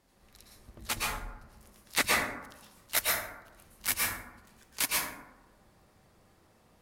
This is one of the sounds producted by our class with objects of everyday life.